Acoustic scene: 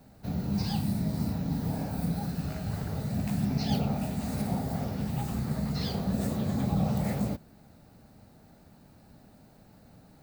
park